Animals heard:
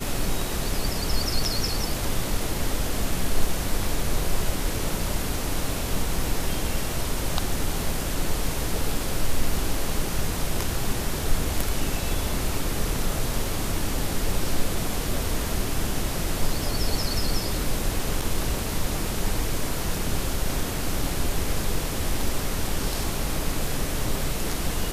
Hermit Thrush, Yellow-rumped Warbler